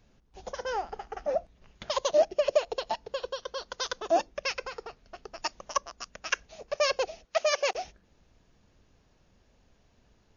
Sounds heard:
laughter, human voice